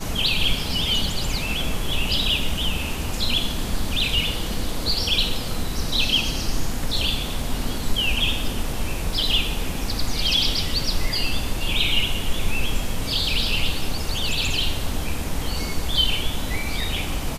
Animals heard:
Black-throated Blue Warbler, Canada Warbler, Chestnut-sided Warbler, Eastern Wood pewee, Red-eyed Vireo